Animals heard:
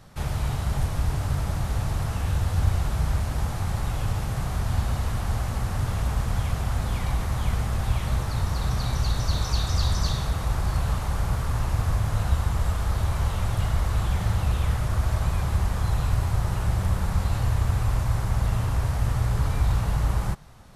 Northern Cardinal, Ovenbird